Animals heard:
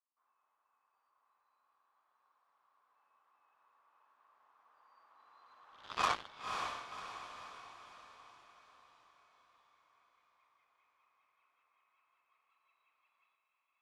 Black-capped Chickadee, Tufted Titmouse